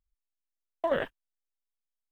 Parrot oh yeah mumble to himself
Parrot mumbling oh yeah.
Imitated by voice over Janessa Cooper with Pro Voice Master Services and done in our studios. Enjoy,
parrot, macaw, mimic, bird, chatter, cry, birds, talk, imitate, talks, tropical, talking, pet, rainforest, exotic